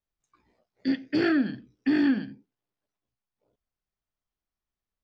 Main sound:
throat clearing